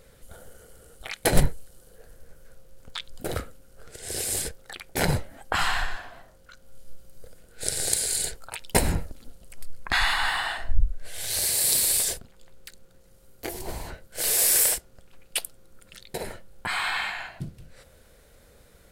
Mouth Rise
cleaning, dental, hygiene, water